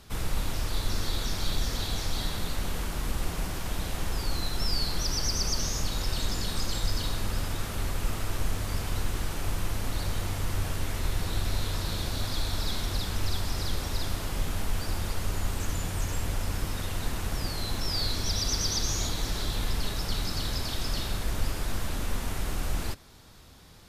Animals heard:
Black-throated Blue Warbler, Blackburnian Warbler, Ovenbird, Red-eyed Vireo